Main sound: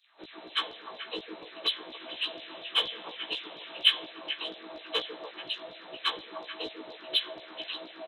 valve